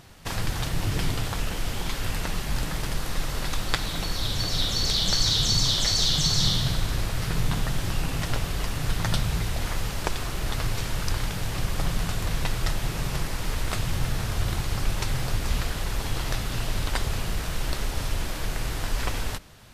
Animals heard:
Ovenbird